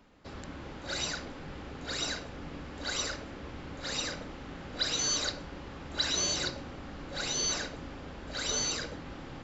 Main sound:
slide rail